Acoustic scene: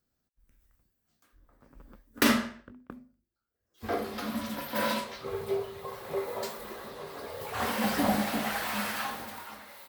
restroom